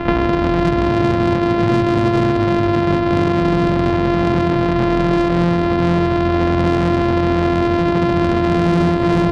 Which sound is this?
Train waiting
The recording starts with the sound of a diesel train wiating on a distant platform. The train then moves off. You can then hear people walking, voices and other noises on the station.
Recorded Sep 2011 at Slough train station, UK with a Zoom H1 using the built in microphones.
train-station, stopped, train, diesel, diesel-train, Slough, moving-off, ambience